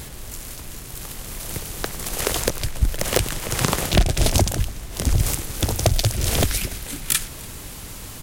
Rotten tree trunk splits, close up, H6
A small old tree is breaking.
Recorded with a Zoom H6 / 41 khz / 16bit.
I used the XYH-6 mic.
trunk, break, tree, close-up, dark, small-trunk